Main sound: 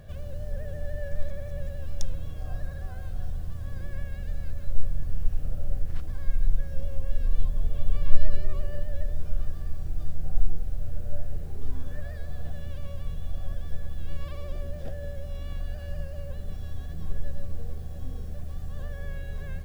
mosquito